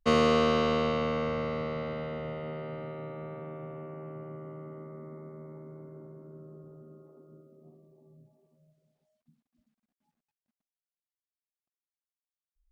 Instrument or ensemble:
harpsichord